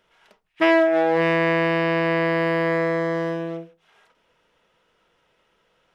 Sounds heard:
wind instrument and woodwind instrument, musical instrument, music